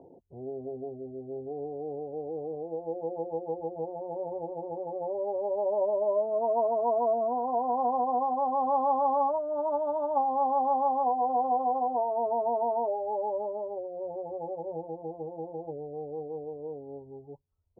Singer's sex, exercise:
male, scales